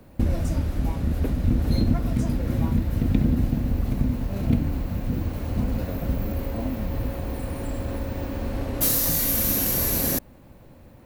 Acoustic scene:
bus